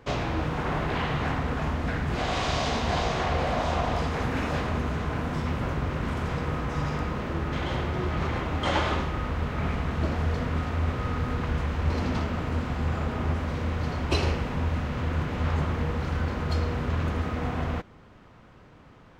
Construction Site sound - Take 2
ambience, ambient, atmo, atmos, atmospheric, background-sound, construction, loud, noise, rumble, site, soundscape, white-noise